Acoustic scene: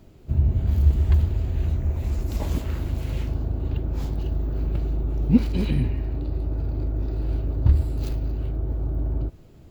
car